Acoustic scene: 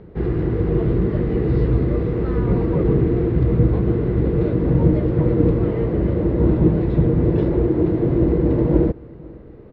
subway